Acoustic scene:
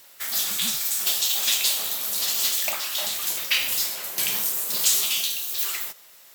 restroom